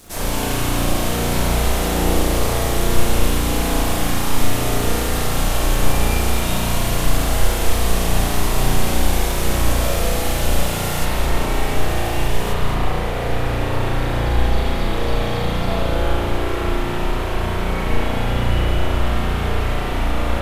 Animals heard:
Hermit Thrush, Ovenbird